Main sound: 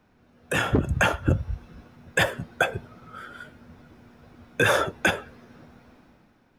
cough